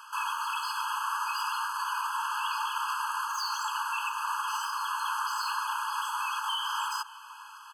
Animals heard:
Gray Catbird, Red-winged Blackbird